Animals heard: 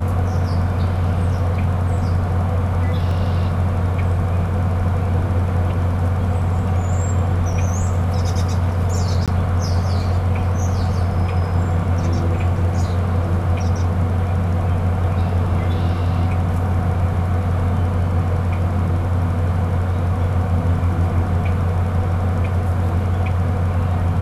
European Starling, Red-winged Blackbird